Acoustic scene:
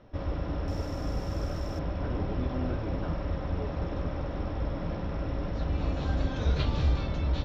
bus